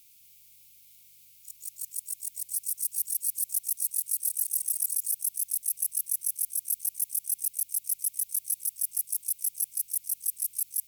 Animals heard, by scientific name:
Pholidoptera stankoi